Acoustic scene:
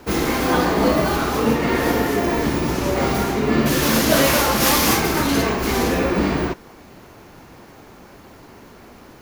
cafe